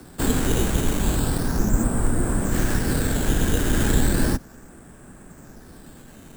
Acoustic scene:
residential area